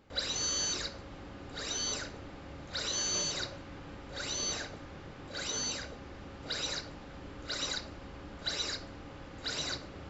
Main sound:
slide rail